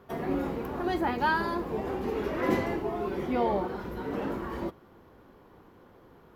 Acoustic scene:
crowded indoor